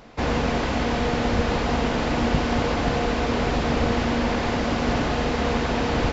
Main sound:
fan